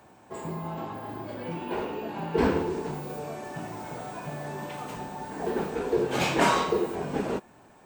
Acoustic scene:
cafe